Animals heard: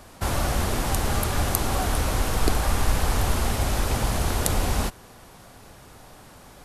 Canada Goose